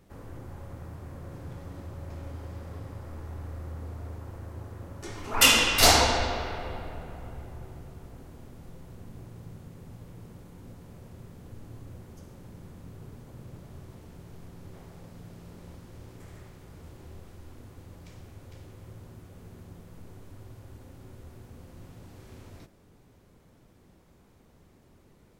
ambient recording of the stairwell off a parking garage in the city center of leipzig/germany. the doors to the parking deck are opened and shut twice, then the elevator is called down.this file is part of the sample pack "garage"recording was done with a zoom h2 using the internal mics with a 90° angle.
ambient, city, door, echo, elevator, field-recording, garage, hall, indoor, large-room, slam